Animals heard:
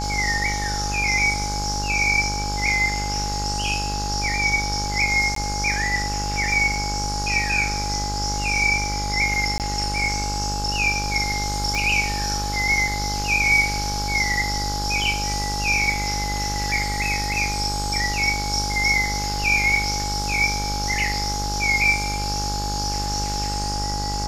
Black-faced Antthrush, Buff-breasted Wren, Buff-throated Woodcreeper, Elegant Woodcreeper, Hauxwell's Thrush, unidentified bird